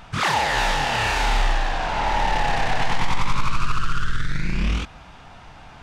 Alien Boomerang 02 Distorted
24_48-Some experimentation with various plugs produced this noise.